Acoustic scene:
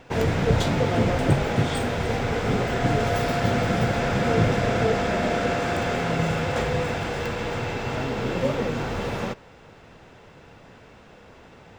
subway